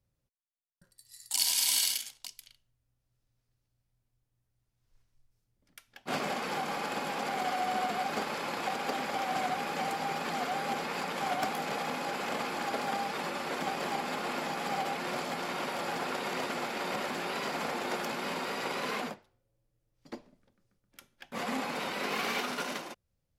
Coffee Beans in Grinder + Grinding
This is a recording of espresso beans being added to a coffee grinder with the grinding process.
This recording has not been altered.
Signal Flow: Synco D2 > Zoom H6 (Zoom H6 providing Phantom Power)
breville, coffee-grinder, espresso, grinding